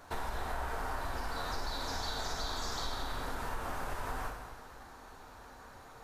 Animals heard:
Ovenbird